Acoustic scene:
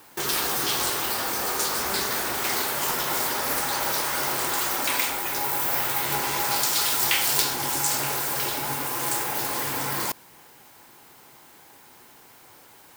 restroom